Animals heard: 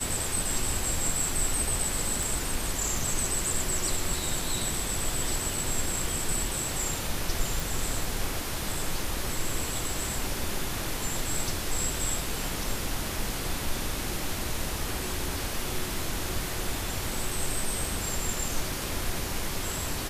Golden-crowned Kinglet, Mountain Chickadee, Red-breasted Nuthatch, Western Tanager, Yellow-rumped Warbler